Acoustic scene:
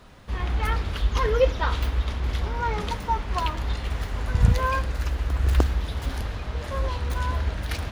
residential area